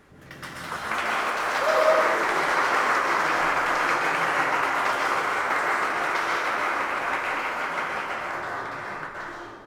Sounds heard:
applause, human group actions